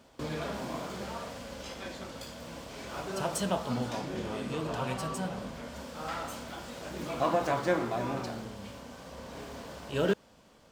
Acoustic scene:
restaurant